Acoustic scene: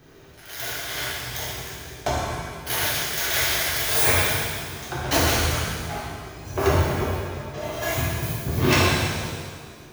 kitchen